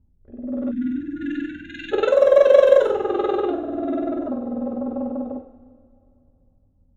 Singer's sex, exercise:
female, arpeggios